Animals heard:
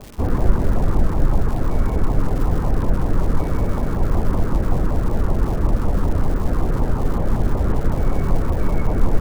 Blue Jay, Ovenbird